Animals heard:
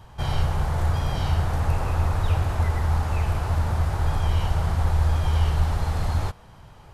Blue Jay